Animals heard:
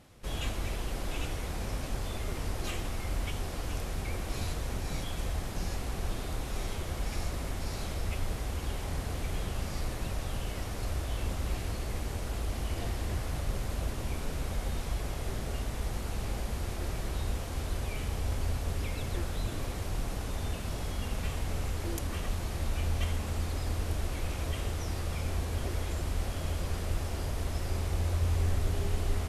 Common Grackle